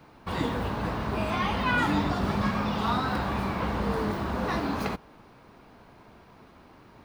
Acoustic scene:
park